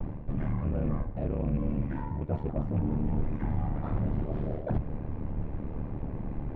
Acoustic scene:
restaurant